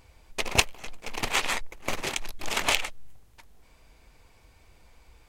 Box of matches. Recorded with Behringer C4 and Focusrite Scarlett 2i2.